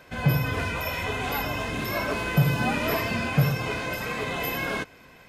Muay Thai fighter's entrance
Muay Thai fighters entrance and dance with traditional thai music